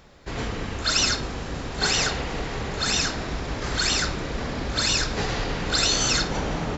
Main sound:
slide rail